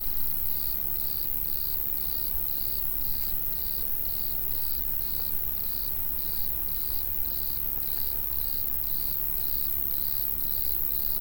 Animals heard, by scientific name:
Eumodicogryllus bordigalensis